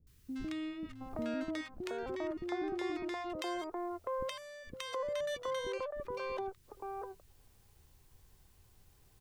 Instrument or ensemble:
acoustic guitar